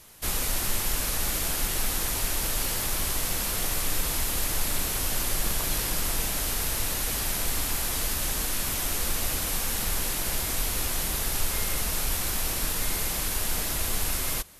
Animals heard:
Hawaii Amakihi